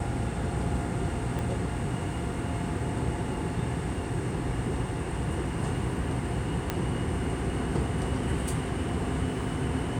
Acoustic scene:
subway